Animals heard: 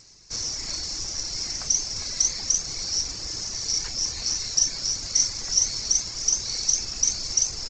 Plain-winged Antshrike